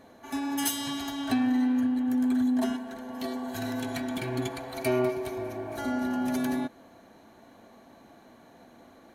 jam with my zither